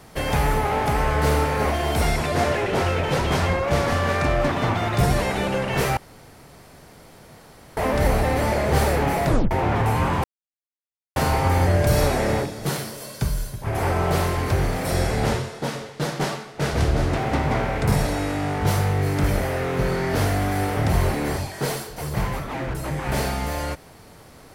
Jammin with Snapper
I got the drum track from Snapper4298
Had fun this morning jammin' with him.
hard, metal, Rock, jam, 4298, loop, snapper